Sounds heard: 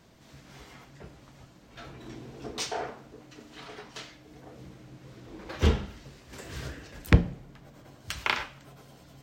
wardrobe drawer open close